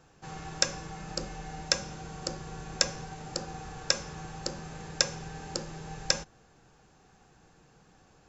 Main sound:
valve